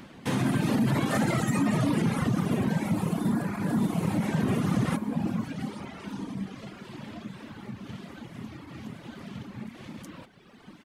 Japan Matsudo Pachinko Short
I recorded the sound of several pachinko parlors (vertical pinball machines, for recreation and gambling), in Matsudo, Chiba, east of Tokyo. Late October 2016. Most samples recorded from outdoors, so you can hear the chaotic cacophony of game sounds when the doors open.
Chiba, Arcade, Cacophonic, Game, Casino, Chaotic, Gambling, ZoomH2n, Urban, Stereo, Japan